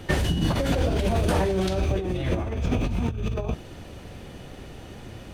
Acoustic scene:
subway